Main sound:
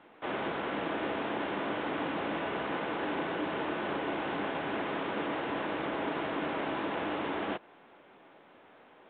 fan